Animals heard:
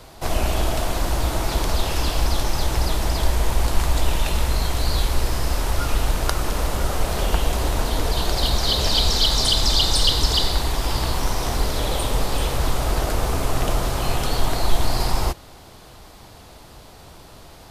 Black-throated Blue Warbler, Ovenbird, Red-eyed Vireo